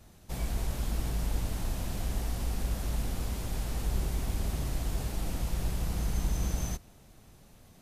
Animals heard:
Black-throated Green Warbler, Blue Jay